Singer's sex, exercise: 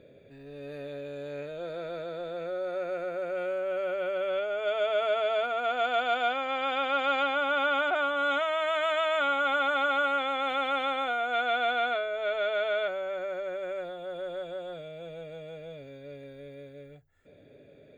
male, scales